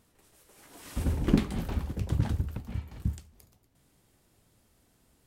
In an attempt to capture the sound of a person falling quite painfully, we tipped a box of shoes down the stairs. Add a cheap condenser mic into the mix and this is what you get. Enjoy!